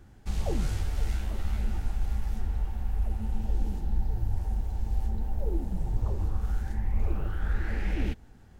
Portal Idle
Black-Hole, Portal, Time-Warp